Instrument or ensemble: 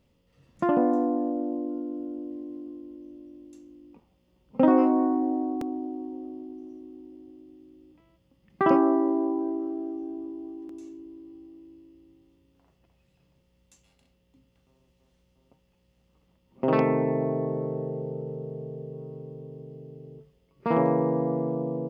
electric guitar